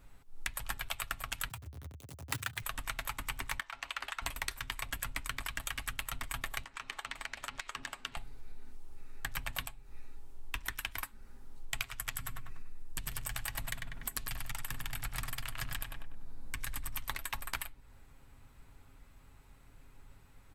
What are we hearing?
Typing on Apple pro keyboard